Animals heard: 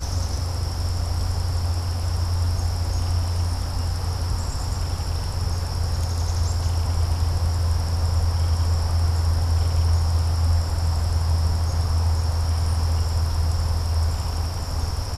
Black-capped Chickadee